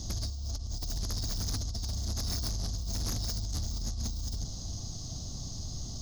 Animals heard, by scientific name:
Ctenodecticus major